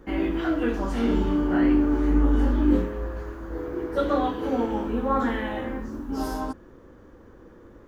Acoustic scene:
crowded indoor